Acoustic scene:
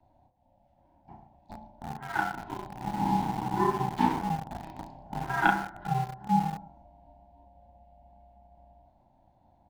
elevator